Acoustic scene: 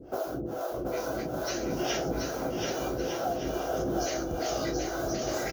park